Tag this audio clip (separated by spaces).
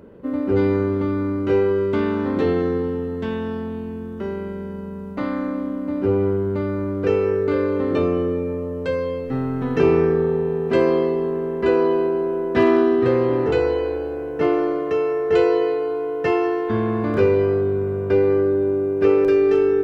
Original Sample Piano